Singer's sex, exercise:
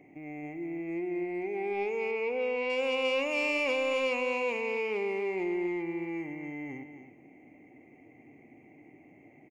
male, scales